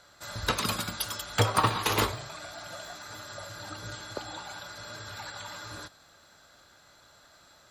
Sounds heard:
running water